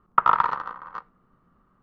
Two D6 rolling on a table